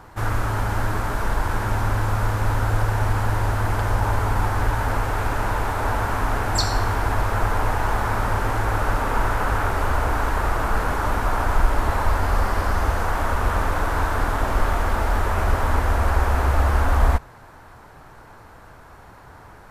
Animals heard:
Black-throated Blue Warbler